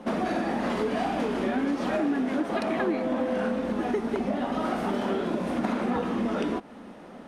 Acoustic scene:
restaurant